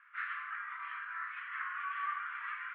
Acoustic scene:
crowded indoor